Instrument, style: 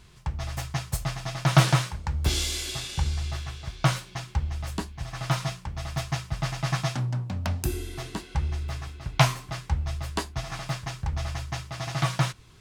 drum kit, latin